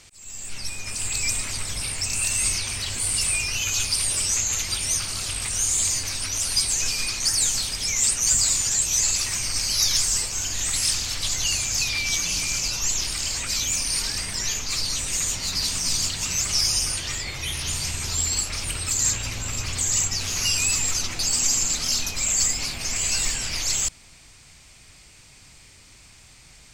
Birds in Tree
A whole flock of birds going nuts in the tree next to my house.
bird, birds, birdsong, field-recording, nature